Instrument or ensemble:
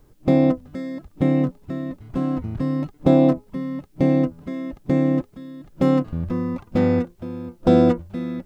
acoustic guitar